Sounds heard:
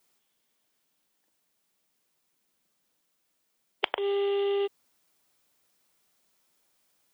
telephone, alarm